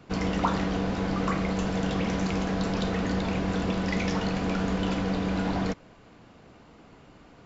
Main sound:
pump